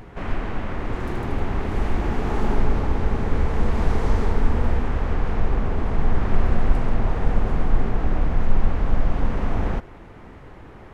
A recording made underneath a very busy highway overpass.